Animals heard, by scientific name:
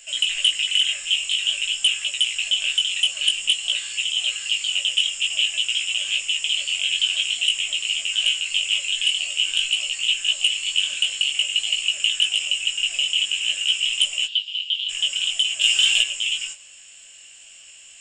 Boana bischoffi, Leptodactylus latrans, Physalaemus cuvieri, Sphaenorhynchus surdus